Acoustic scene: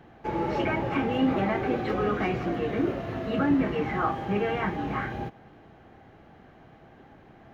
subway